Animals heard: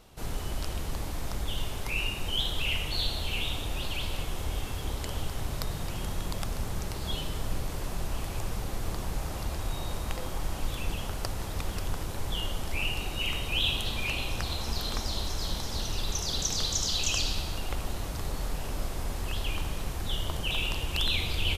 Black-capped Chickadee, Ovenbird, Red-eyed Vireo, Scarlet Tanager